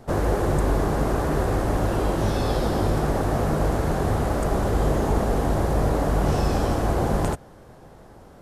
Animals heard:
Gray Catbird